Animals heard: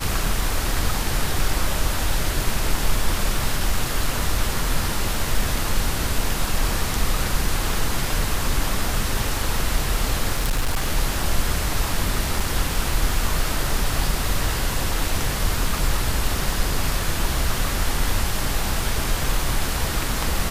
Black-throated Green Warbler